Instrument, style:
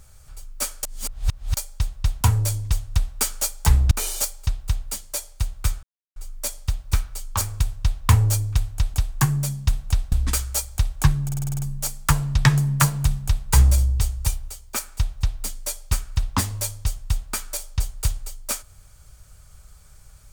drum kit, latin